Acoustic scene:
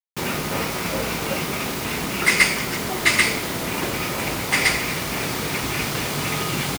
park